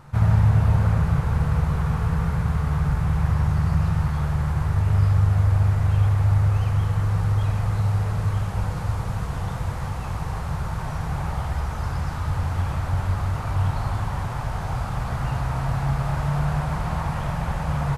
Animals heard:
American Robin